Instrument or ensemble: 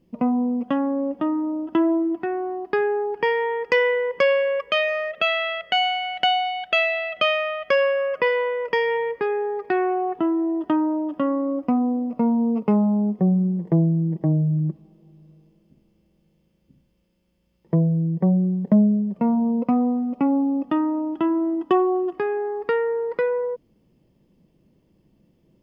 electric guitar